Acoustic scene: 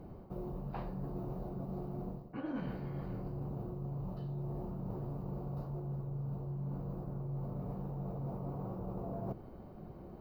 elevator